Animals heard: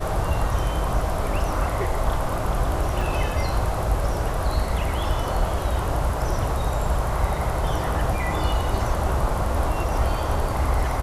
Gray Catbird, Wood Thrush